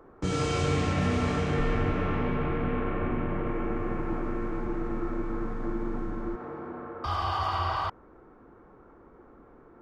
ambient 0001 1-Audio-Bunt 15
ambient, breakcore, bunt, digital, DNB, drill, electronic, glitch, harsh, lesson, lo-fi, loop, noise, NoizDumpster, rekombinacje, space, square-wave, synthesized, synth-percussion, tracker, VST